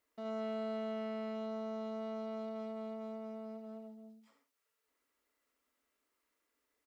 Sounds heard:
wind instrument and woodwind instrument, musical instrument, music